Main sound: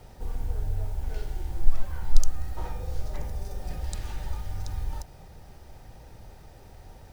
mosquito